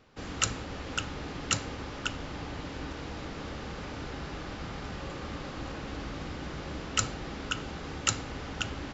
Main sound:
valve